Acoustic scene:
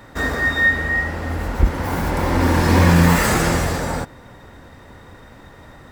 street